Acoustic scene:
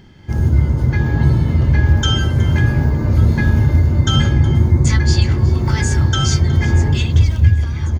car